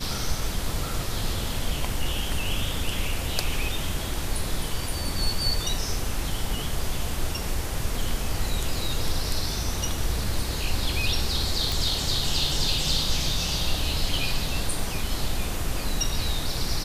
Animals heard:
American Crow, Black-throated Blue Warbler, Black-throated Green Warbler, Ovenbird, Red-eyed Vireo, Scarlet Tanager